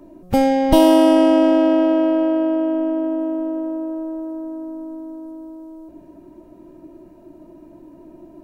Samples of a (de)tuned guitar project.
acoustic, guitar, oneshot